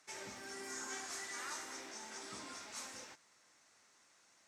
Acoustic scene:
cafe